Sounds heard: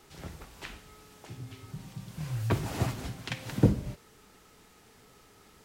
footsteps, phone ringing